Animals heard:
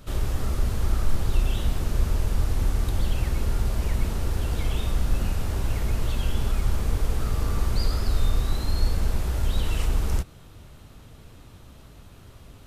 Eastern Wood pewee, Red-eyed Vireo